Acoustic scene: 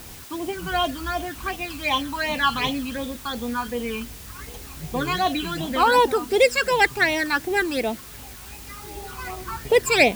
park